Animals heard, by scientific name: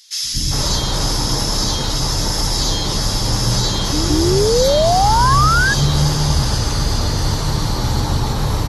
Neotibicen pruinosus